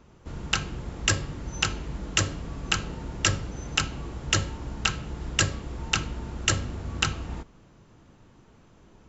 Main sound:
valve